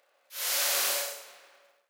Sliding Trailer Woosh
In Audacity, I paulstretched some noise and then added sliding shift (200% speed at end, -4% pitch at end), reversed, did the same sliding shift effect, added silence behind the sound and applied default gverb settings, normalized.
air, amazing, buzzword, buzzwords, cast, caster, cinematic, easy, epic, fake, fire, fireball, hot, illusion, illusions, impression, impressive, magic, magician, simple, slider, spell, steam, stupid, swish, transition, water, whoosh, wizard, woosh